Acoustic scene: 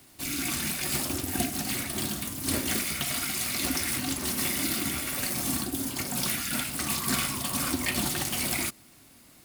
kitchen